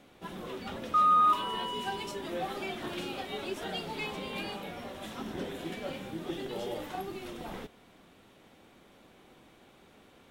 Ambience Bank Kookmin Bank
Ambiance recorded in a small scale bank in Mokpo, South Korea. You can hear a fair amount of Korean chatter, though I tried to avoid too much of that, and you can hear some standard bank noises. Raw, no processing.
ambience, bank, field-recording, korean